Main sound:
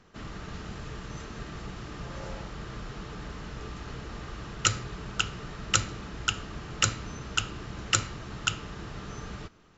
valve